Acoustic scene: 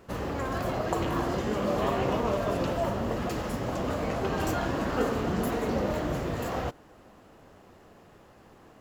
crowded indoor